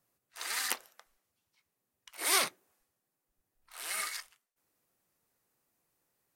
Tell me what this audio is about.
Elastic Key Ring
Key ring with retractable elastic pull cord
Zipper, Key-ring, Elastic